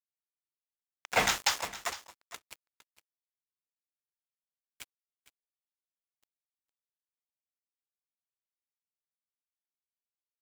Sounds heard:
window open close